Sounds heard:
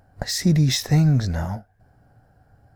male speech and man speaking, speech, human voice